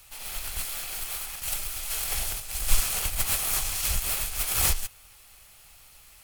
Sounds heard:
crumpling and crinkling